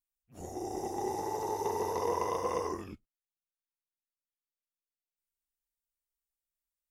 Toni-DeepGrowl
Deep Growl recorded by Toni
voice, growl, deep